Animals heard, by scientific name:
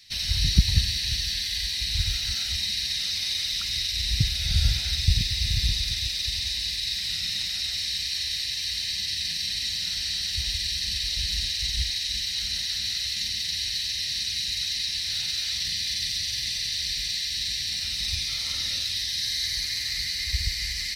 Psaltoda harrisii